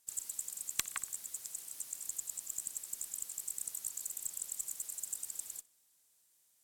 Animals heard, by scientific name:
Decticus albifrons